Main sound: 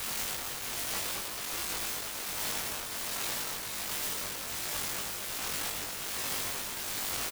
valve